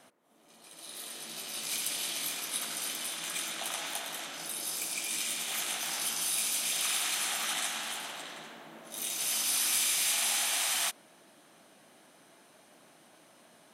Sound created for the Earth+Wind+Fire+Water contest.
Using a rainstick with a length that is about the time for a drop to fall from the cloud to the ground.
This sound was recorded in Italy using a portable minidisc.
Then it was processed with a natural reverb in a 11 high X 7 diameter tank of reinforced concrete in Oberhausen, Germany thanks to an on-line and free "non virtual reverb".
It was then mastered in pro-tools.
Water = an Italian rainstick in a German tank.
competition, contest